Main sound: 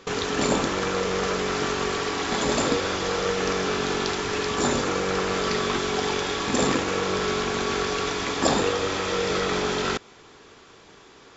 pump